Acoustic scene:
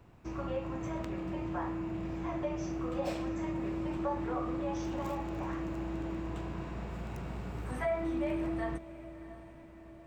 subway